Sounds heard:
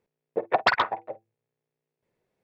guitar, plucked string instrument, musical instrument, music